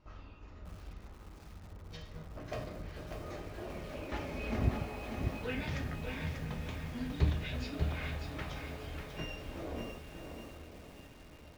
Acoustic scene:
elevator